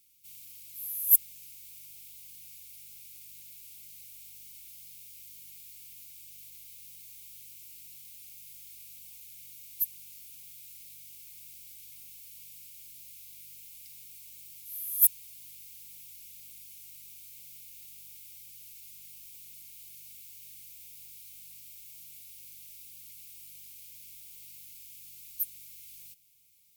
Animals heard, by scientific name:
Poecilimon affinis